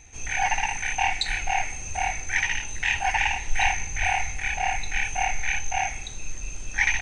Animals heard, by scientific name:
Boana raniceps, Dendropsophus nanus